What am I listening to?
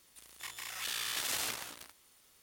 phone unlock
A noisy squelch caused by unlocking the lock screen on a recent cell phone. Recorded with an induction coil microphone.
cell-phone, field-recording, induction-coil, noise, noisy, sci-fi, squelch